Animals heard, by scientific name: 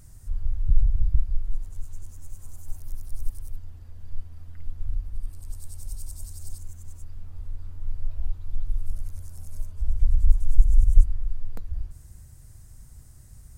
Pseudochorthippus parallelus